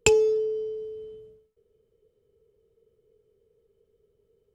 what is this
SanzAnais 69 A3 bz forte
a sanza (or kalimba) multisampled with tiny metallic pieces that produce buzzs